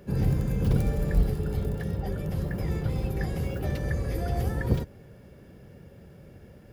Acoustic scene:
car